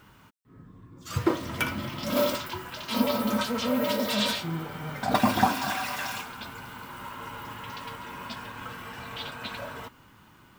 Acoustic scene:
restroom